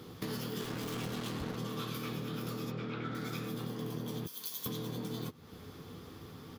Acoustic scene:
restroom